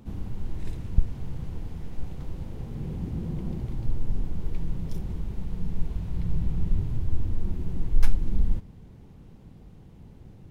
I set my Zoom H1 to record some very dry leaves dancing in the breeze and making a nice rustling sound.
The recording has quite a bit of ambient noise.
Recorded 22-Jul-2016.